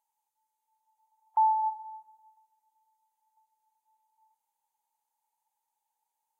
Sonar [5ch]
A sine wave with a reverb and delay, with a reverse-reverb underneath.
This time with five channels for, hopefully, more depth.
surround, underwater